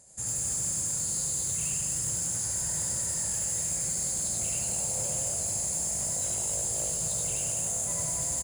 Crickets and birds in a field and trees on a quiet road.